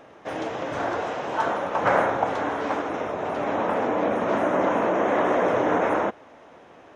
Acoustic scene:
crowded indoor